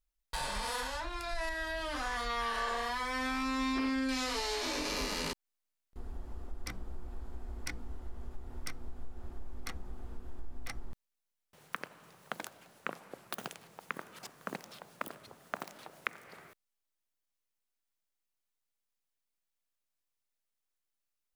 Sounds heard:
door open close, footsteps, microwave